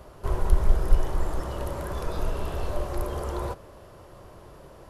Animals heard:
Red-winged Blackbird, Song Sparrow